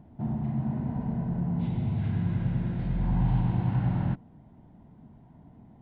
Using a recording of a silly sentence I said a few times. First, I layered the sound a few times so as to get rid of any real pauses. Then, I reversed it, inversed it, and added delays, reverb and a pitch shift.